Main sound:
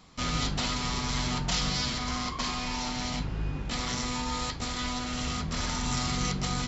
slide rail